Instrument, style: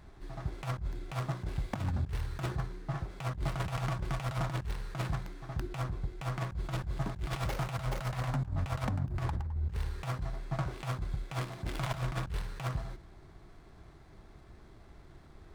drum kit, afrobeat